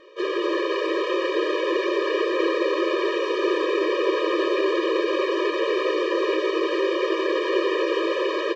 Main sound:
fan